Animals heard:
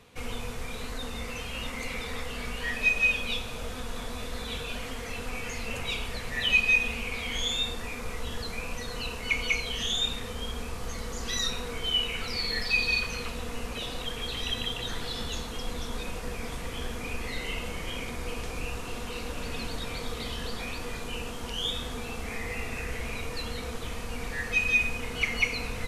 Apapane, Hawaii Amakihi, Iiwi